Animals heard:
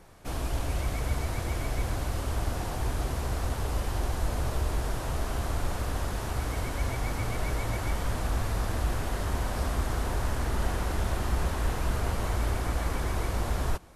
White-breasted Nuthatch